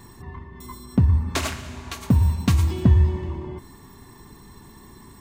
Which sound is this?
loop meditations mix 2
hotter drum loop and overall level